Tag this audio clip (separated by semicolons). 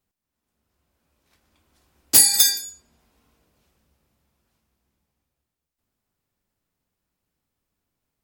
fall; foley; impact; knife; metal; sword